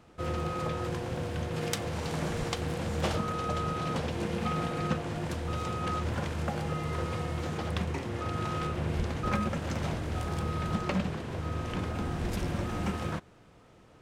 BULLDOZER EXCAVATOR Working
BULLDOZER EXCAVATOR BULL DOZER BACKHOE CONSTRUCTION debris removal BACKUP BEEP, good stereo recording of debris being removed.
EXCAVATOR, workers, debris, BEEP, BACKHOE